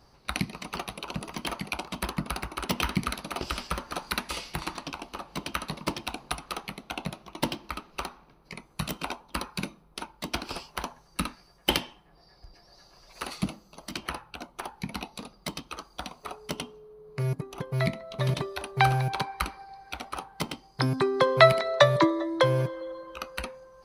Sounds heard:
keyboard typing, phone ringing